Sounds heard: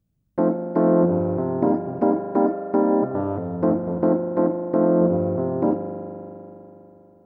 piano, keyboard (musical), musical instrument, music